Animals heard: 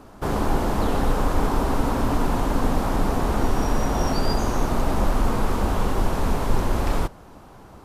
Black-throated Green Warbler, Red-eyed Vireo